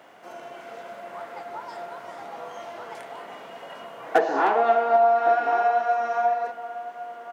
Call to Prayer, Old Dehli
The call to evening prayer as heard at the exquisite Mughal 17th century Jama Masjid mosque in the heart of old Delhi, India.
mini-disc
Adhan, Azan, call-to-prayer, Delhi, field-recording, holy, India, Islam, Jama, Masjid, Mecca, mosque, muezzin, Mughal, Muslim, old, pray, prayer, religion, salah